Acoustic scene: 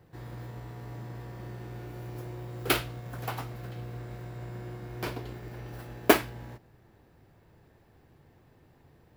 kitchen